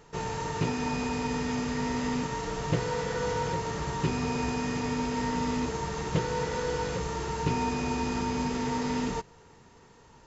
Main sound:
slide rail